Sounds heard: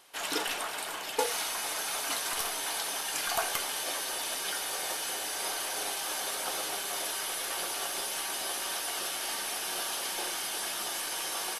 toilet flush, domestic sounds and home sounds